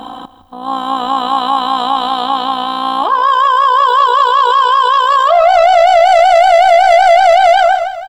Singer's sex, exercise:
female, long tones